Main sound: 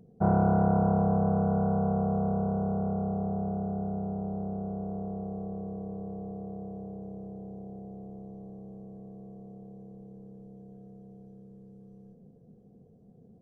piano